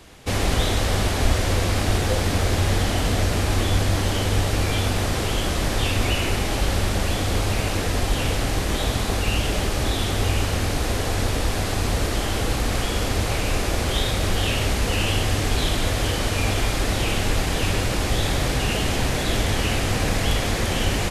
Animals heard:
Scarlet Tanager